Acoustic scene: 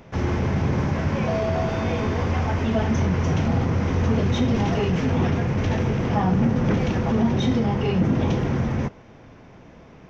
bus